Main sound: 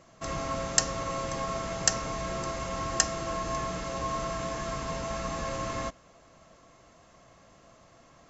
valve